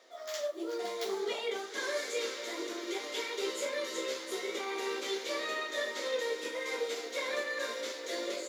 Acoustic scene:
cafe